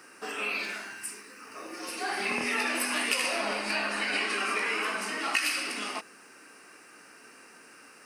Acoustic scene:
crowded indoor